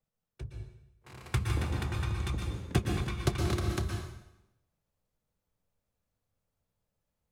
bed squeaks many
Squeaky IKEA double-bed, many versions.
PZM-> ULN-2.
Foley, many, sleeping, squeaking, squeaks, squeaky